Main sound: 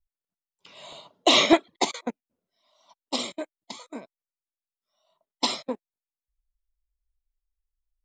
cough